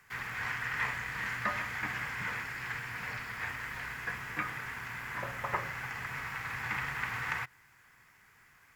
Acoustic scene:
kitchen